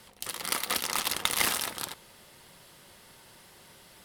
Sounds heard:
crackle